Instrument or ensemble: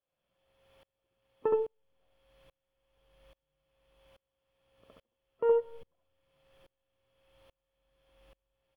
electric guitar